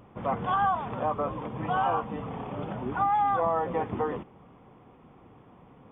Deportación de ciudadano africano en un vuelo de Air France
African citizen deportation on a flight from Air France